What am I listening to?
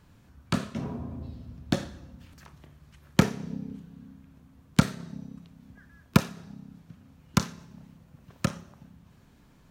bouncing ball small echo
The sound of our basketball bouncing in a tall-roofed structure that produced a slight echo on the metal ceiling. Enhanced the echo noise with a reverb effect.
bouncing, bounce, dribble, ball, concrete, basketball, sport, basket, banging, dribbling